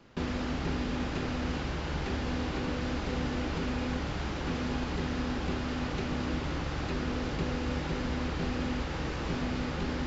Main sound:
slide rail